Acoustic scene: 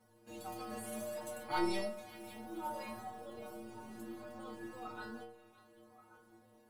cafe